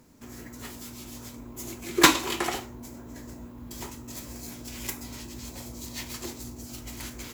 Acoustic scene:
kitchen